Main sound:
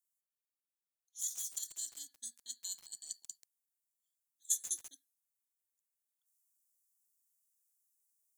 laughter